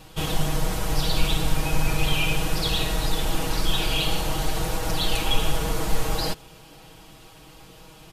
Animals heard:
Red-eyed Vireo, Tufted Titmouse